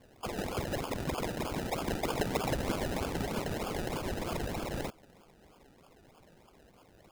Tropical Forrest Ambient
A field recording of the tropical forrest in Minca, Colombia, recorded on July 2020 with Dictaphone on an iPhone 5.
SF Sounds Fiction
de, Nature, Nevada, Colombia, jungle, tropical, insects, Santa, Sierra, Marta, Minca